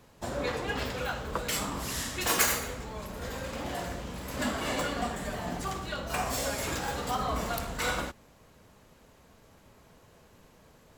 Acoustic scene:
restaurant